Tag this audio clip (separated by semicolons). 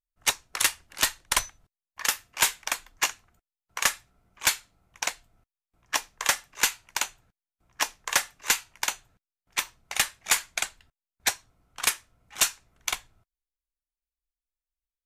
Bolt; Nagant; Action; Reload; Load; Mosin; Rifle